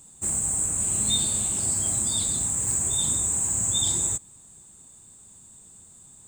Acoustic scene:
park